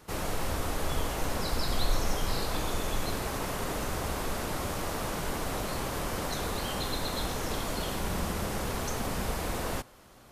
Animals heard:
Fox Sparrow, MacGillivray's Warbler